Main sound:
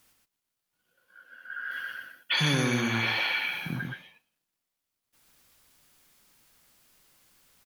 sigh